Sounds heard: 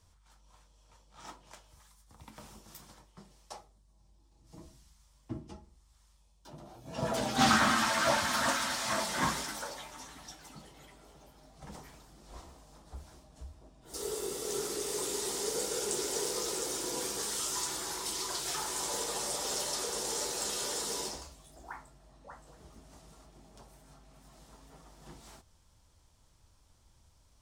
footsteps, running water, toilet flushing